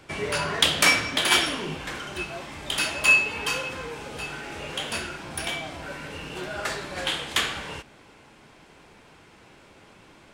Four people playing air hockey in the arcade zone in aiport. Distant version. Some human speech. Loud noise of arcade machines.
This recording was made in Manchester Airport, UK as a part of my project for Location Sound module in Leeds Beckett University.